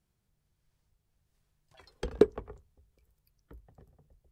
Just someone dropping something into water